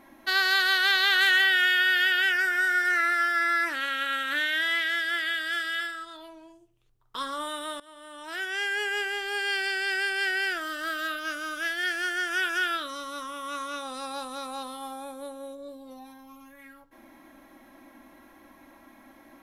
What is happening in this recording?
Deadman laying down some operatic phrases about obscure people from decades ago.
deadman, male, vocal